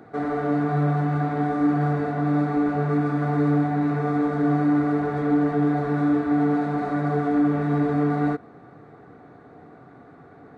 First short pad was generated using custom version of DSK EtherealPadZ 2, with DSK "World Instruments" soundbank loaded. This soundbank contains sounds of various world instruments.
Pad was built from sound of three instruments.
Then generated pad was convoluted on two minutes long white noise stereo signal (independent channels).
Finally, most of residual white noise was filtered out.